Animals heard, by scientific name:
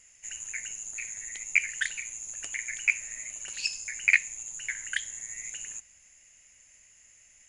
Dendropsophus minutus, Leptodactylus podicipinus, Physalaemus albonotatus, Pithecopus azureus